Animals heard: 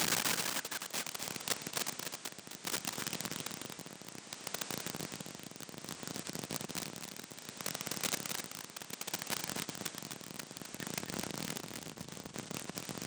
Band-rumped Storm-Petrel